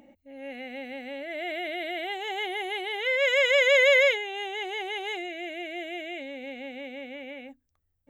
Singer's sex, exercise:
female, arpeggios